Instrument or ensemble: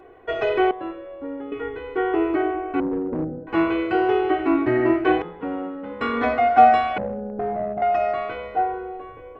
solo piano